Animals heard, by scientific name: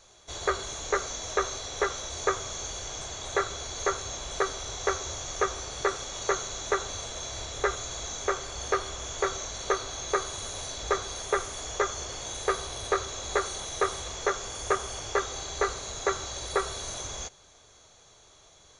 Boana faber